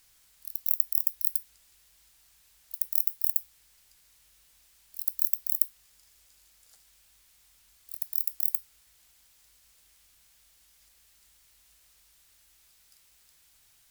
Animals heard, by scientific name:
Barbitistes yersini